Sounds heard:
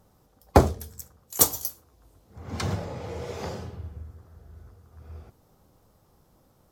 keychain, wardrobe drawer open close